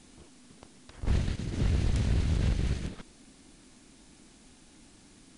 sample exwe 0188 cv fm lstm 1024 2L 01 lm lstm epoch10.71 1.9120 tr
generated by char-rnn (original karpathy), random samples during all training phases for datasets drinksonus, exwe, arglaaa
recurrent, char-rnn, generative, neural, network